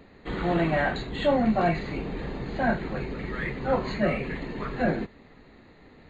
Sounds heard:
train, rail transport, vehicle